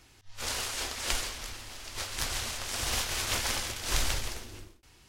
HOT SIGNAL.Leaf sounds I recorded with an AKG c3000. With background noise, but not really noticeable when played at lower levels.When soft (try that), the sounds are pretty subtle.
bush, shrubbery